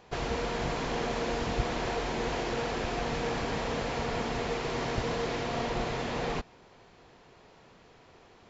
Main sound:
fan